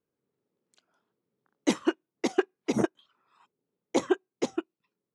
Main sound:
cough